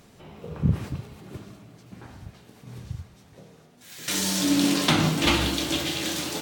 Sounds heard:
door open close, footsteps, running water